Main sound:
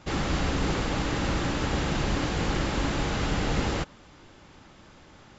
valve